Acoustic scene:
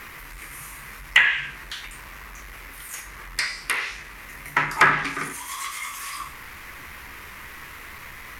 restroom